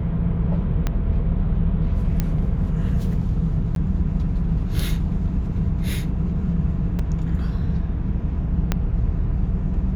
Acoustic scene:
car